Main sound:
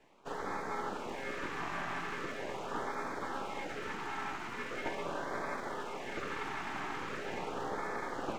slide rail